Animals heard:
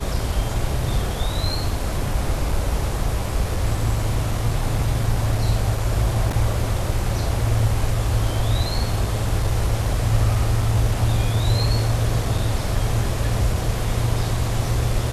Eastern Wood-Pewee